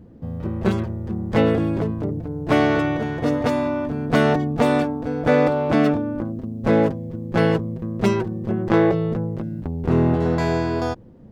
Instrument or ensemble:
acoustic guitar